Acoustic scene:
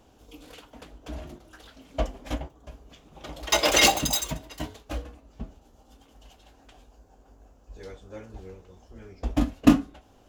kitchen